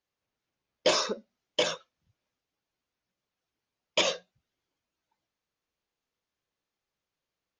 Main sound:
cough